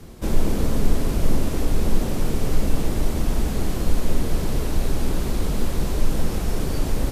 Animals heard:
Black-throated Green Warbler